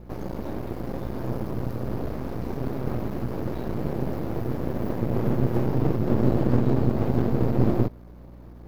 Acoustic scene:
subway